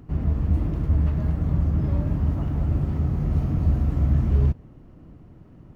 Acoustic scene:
bus